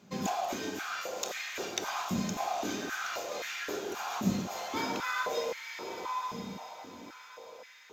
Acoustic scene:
restaurant